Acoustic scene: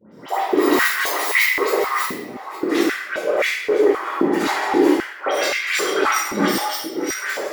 kitchen